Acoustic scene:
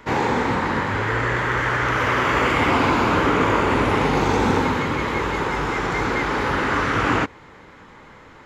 street